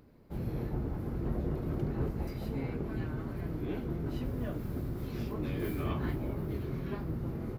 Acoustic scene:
subway